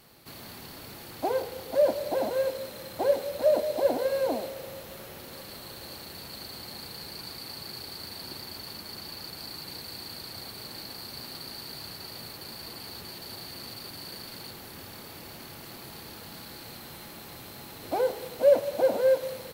Gallant.Alabama.BarredOwl
A Barred owl vocalizing at 3am from the wooded area next to my home.
Barred, bird, birds-of-prey, calling, hoot, nature, nocturnal, noises, outdoor, owl, sounds